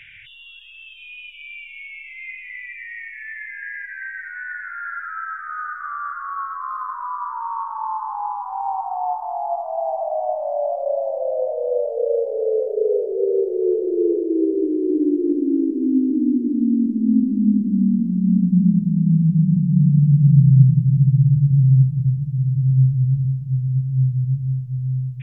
synth space ship landing
landing, ship, space, synth